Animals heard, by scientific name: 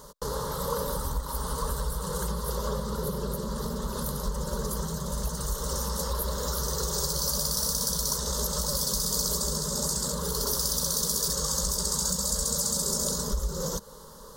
Chorthippus biguttulus